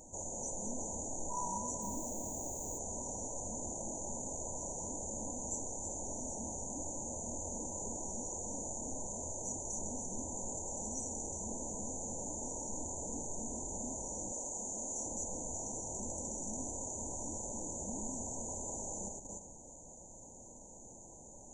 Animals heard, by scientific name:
Boana bischoffi, Leptodactylus latrans, Scinax perereca, Sphaenorhynchus surdus